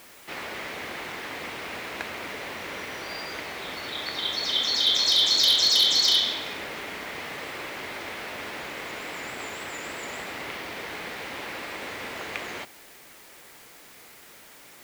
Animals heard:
Black-and-white Warbler, Black-throated Green Warbler, Ovenbird